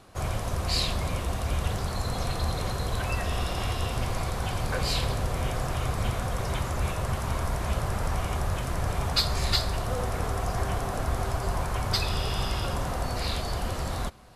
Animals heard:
Red-winged Blackbird, unidentified bird